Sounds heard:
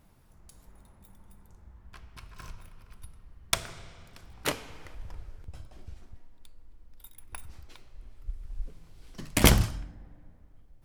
slam, door, domestic sounds and home sounds